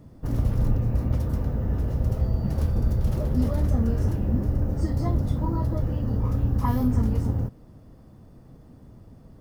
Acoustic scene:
bus